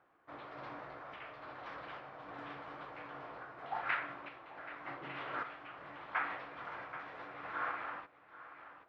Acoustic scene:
restroom